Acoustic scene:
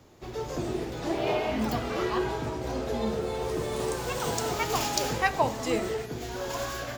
cafe